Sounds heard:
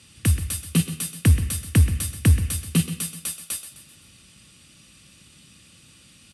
drum kit, percussion, musical instrument, music